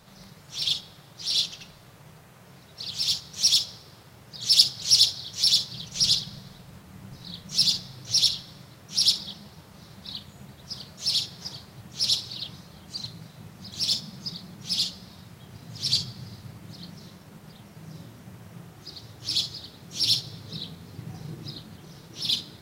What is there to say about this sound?
Day ambient in countryside in Mediterranean Spain,
Sound hunter from Valencia, Spain
ambiance, ambience, ambient, birds, chicharras, countryside, crickets, field-recording, fire-crackers, mediterranean, nature, pines, summer, trees, wind, windy